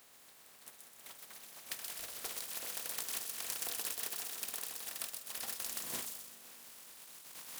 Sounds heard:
toilet flush, domestic sounds and home sounds